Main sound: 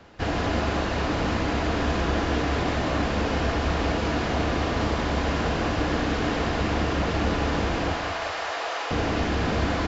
fan